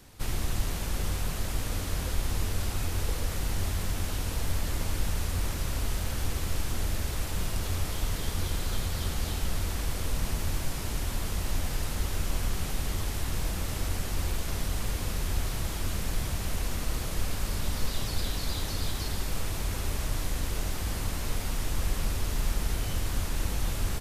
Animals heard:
Ovenbird